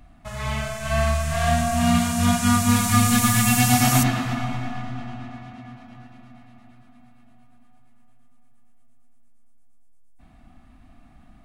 gated riser
a riser i made out of my friend's vocal